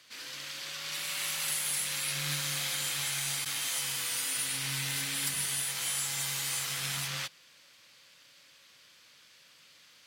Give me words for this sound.
Grinder Hand type Small large tank
Electric hand grinding process. Working on large steel tank
Industrial, Metalworking, Factory, field-recording